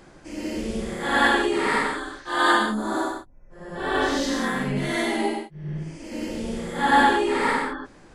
A shuffled, looped and processed sample from the spectrum synth room in Metasynth. There original sample has been sped up, and the highs have been emphasized for a breathy effect. The original input was myself singing part of the song Hello by Dragonette.
dragonette, hiss, spectrum-synthesizer, loop, metasynth, processed-voice, voice, female-voice, voice-sample